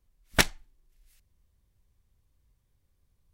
folder snapped shut
A plain manila folder, the type used to hold papers in an office, being snapped shut sharply.